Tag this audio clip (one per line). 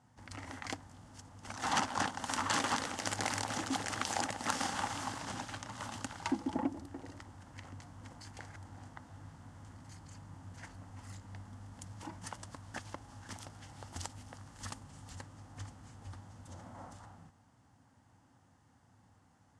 gardening
digging